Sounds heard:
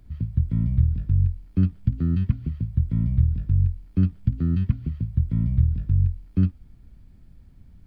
bass guitar, guitar, plucked string instrument, musical instrument, music